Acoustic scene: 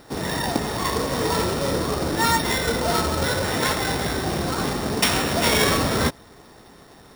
residential area